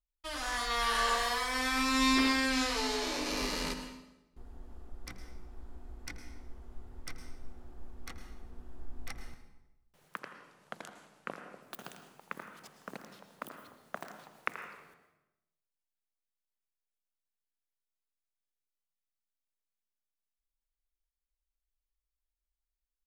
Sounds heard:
door open close, footsteps, microwave